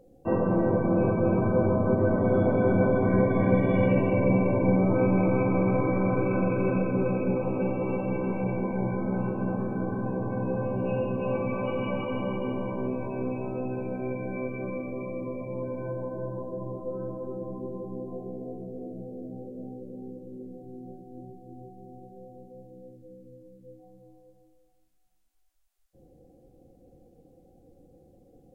001 - ONE OF THOSE NIGHTS
abstract ambient soundscape
a digital sound created with audition mixing samples created with several free vst synths
created during the summer of 2016
2016, abstract, ambient, audition, free, sound, soundscape, synth, vst